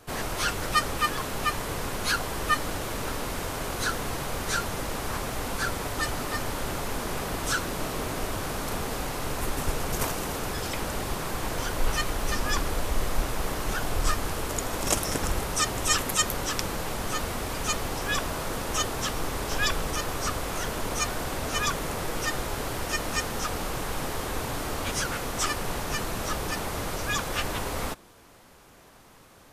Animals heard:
Steller's Jay